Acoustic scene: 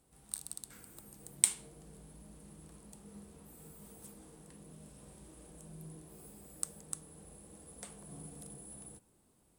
elevator